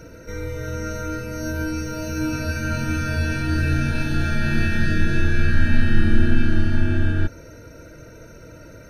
XMGB3 (Cross Modulated Ghost Bell 3)
The source material for this abstract soundscape was a metallic bell sound, processed with granular synthesis and other indignities.
processed, atmosphere, drone, soundscape, Padshop, ambience, synth, sci-fi, electronic